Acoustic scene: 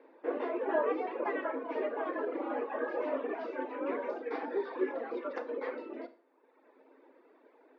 crowded indoor